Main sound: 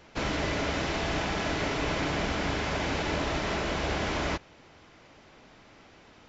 fan